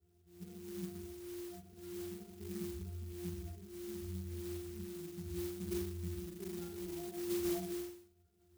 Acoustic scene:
restaurant